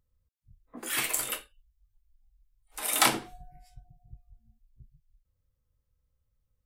Door Handle
The sound of a hand pulling on the handle of a door, either to open the door or close it. Recorded by myself, using my own door.
close, open, handle, door